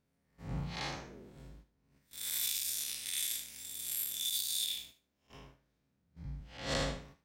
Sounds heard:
door open close, keychain